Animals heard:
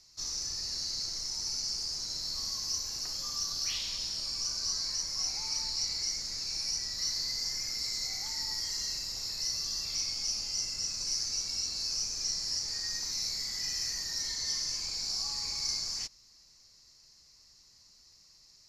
Black-faced Antthrush, Black-tailed Trogon, Cinereous Mourner, Dusky-capped Greenlet, Fasciated Antshrike, Hauxwell's Thrush, Mealy Parrot, Purple-throated Fruitcrow, Screaming Piha, unidentified bird